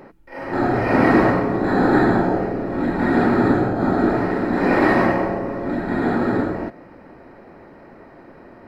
Something Big Trying To Escape
This is the sound of two plastic aspirin bottles being shaken. One bottle is large and the other one is very small. Each track got a pass through Audacity with the pitch lowered on the larger one and then a slight dose of gverb effect. The other one has the pitch raised a bit with an equal amount of gverb. Then I made one copy of each and tacked them on a second before the end of the first group in order to lengthen the clip a little bit.
escape, monster, thud